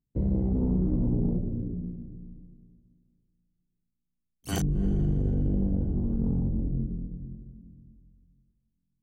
Scary Bass C-3, G-2
Made with Sytrus in Fl-Studio, with addition of pitch bend, compression and EQ.
Bass, Horror, Pitch-shift, Portamento, Scary, Sound-Design, Strings, Suspense, Synth, Thriller